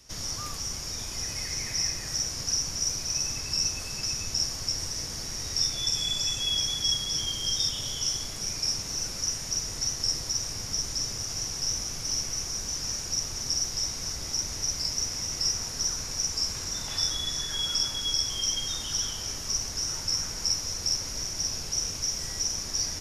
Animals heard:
Amazonian Grosbeak, Black-faced Antthrush, Buff-throated Woodcreeper, Screaming Piha, Thrush-like Wren